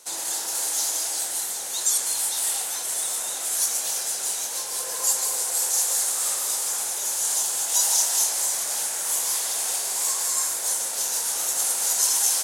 Texture of screeching bats, recorded in a cave on Ba Be lake, Vietnam. Clean apart from some human voices at times. Recorded by Mathias Rossignol, december 2014.